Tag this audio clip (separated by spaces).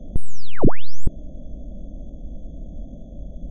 clothoid euler function spiral synthesis